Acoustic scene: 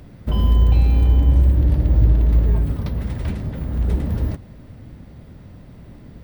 bus